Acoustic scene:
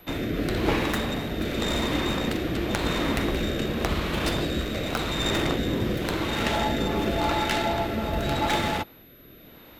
subway station